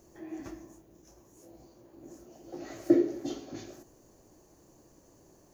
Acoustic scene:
elevator